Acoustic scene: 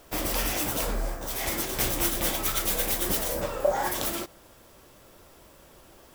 restroom